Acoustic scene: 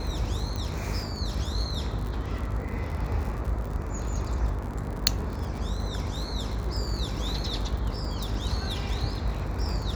park